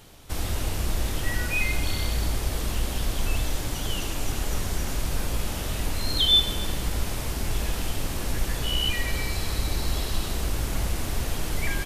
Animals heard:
Black-and-white Warbler, Pine Warbler, Rose-breasted Grosbeak, Wood Thrush